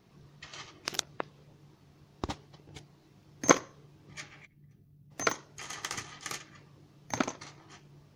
Me searching screws from box.
box, plastic, Screws, searching